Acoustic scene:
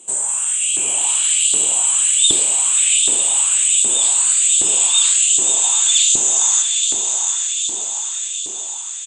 park